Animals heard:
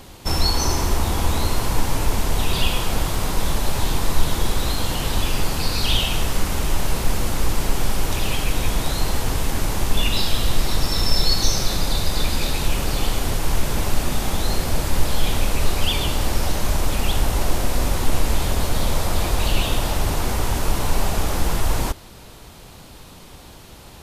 Black-throated Green Warbler, Eastern Wood pewee, Northern Flicker, Ovenbird, Red-eyed Vireo